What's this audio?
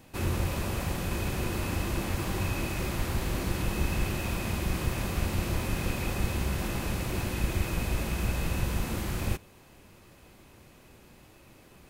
Dog bark, Cricket, Rumble, Traffic, Human movements, Open window, -23LUFS
Recorded in Budapest (Hungary) with a Zoom H1.
growling, insects, night, dog, movement, sigh, growl, animal, field-recording, barking, bark, traffic, cricket, nature, human, talk, rumble, window, distant, ambience, open